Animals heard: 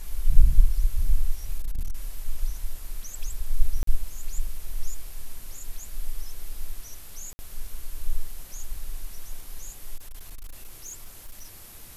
White-crowned Sparrow